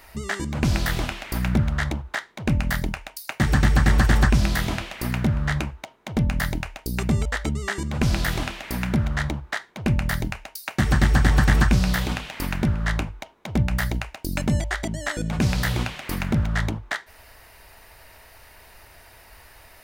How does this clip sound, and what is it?
Un Poco de Chile 130 bpm
I created these perfect loops using my Yamaha PSR463 Synthesizer, my ZoomR8 portable Studio, and Audacity.
loops, beats, drums, dubstep, rock, groove, guitar, loop, bass, synthesizer, pop, music, bpm